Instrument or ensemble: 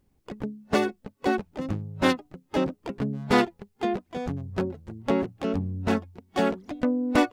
acoustic guitar